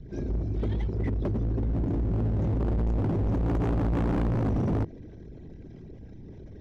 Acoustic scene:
residential area